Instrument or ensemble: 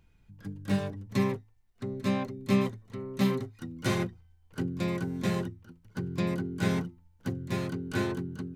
acoustic guitar